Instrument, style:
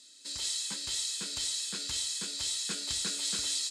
drum kit, rock